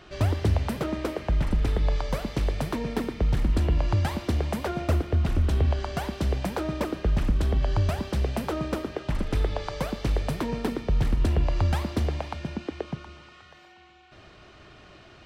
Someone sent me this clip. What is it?
Dimensions Arps by DSQT 125 bpm
This is a mid-heavy modulated layered synth arp I made in Ableton Live. Pour le connoisseur! :D Best for EDM works since the tempo is 125 bpm. Just drop a 'boom-tsss-boom-tss' beat on it and there you go! Enjoy & make something out of it!